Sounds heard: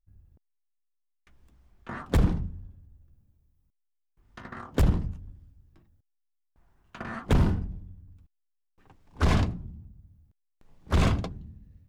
truck, motor vehicle (road), vehicle